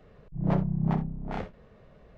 Dub Wah C3 3x 140bpm
A wahwah saw made in Sytrus (FL Studio). 140bpm in C3. Left raw and unmastered for your mastering pleasure.
3x, C, C3, dirty, dub, dub-step, dubstep, effect, electro, electronic, FL, fx, rough, saw, studio, synth, synthesizer, sytrus, techno, wah, wah-wah, wahwah, warble